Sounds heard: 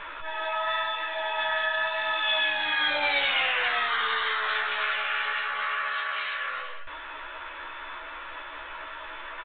vehicle